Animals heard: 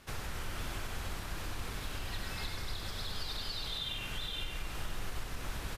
Ovenbird, Veery, Wood Thrush